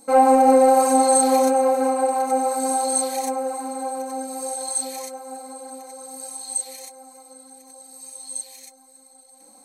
A very dark and brooding multi-sampled synth pad. Evolving and spacey. Each file is named with the root note you should use in a sampler.
dark, granular, multi-sample, ambient, multisample, synth